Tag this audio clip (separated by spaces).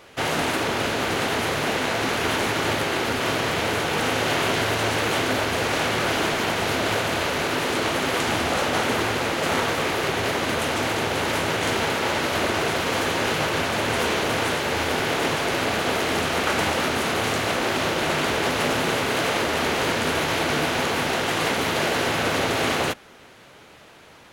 inside rain